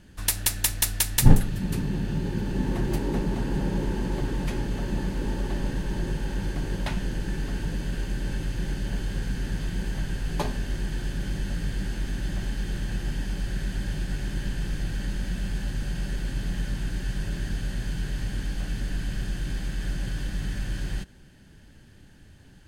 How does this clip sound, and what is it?
gastherme normalized
Gas boiler in my kitchen starts up, you can hear the piezo ignition inflaming the gas and the subsequent burning gas.
This version is unprocessed.
Recording by a Zoom H2n